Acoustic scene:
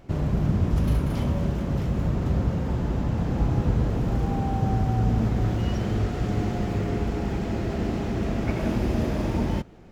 subway